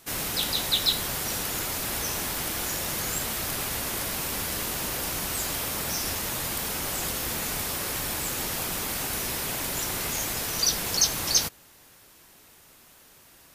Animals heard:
Scarlet-chested Sunbird